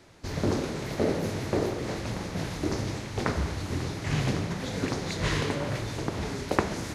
20080303 Venice walkthrough2
During the walk one first hears people laughing, next, me walking through the streets of Venice, other people passing by, a mobile phone ringing, and finally an old woman saying 'grazie' for I let her pass the narrow street : ).
binaural, city, field, footsteps, recording, venice, walkthrough